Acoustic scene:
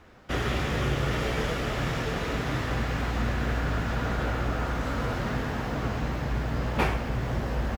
cafe